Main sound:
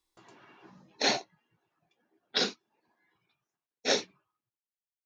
sniff